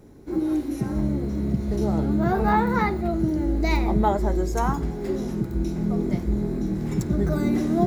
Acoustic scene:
restaurant